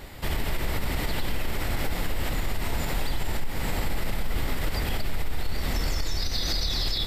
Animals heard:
Blackburnian Warbler, Chestnut-sided Warbler, Ovenbird, Red-eyed Vireo